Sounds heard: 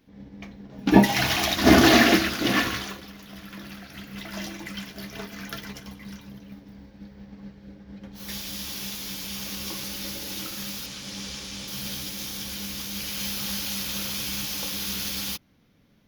running water, toilet flushing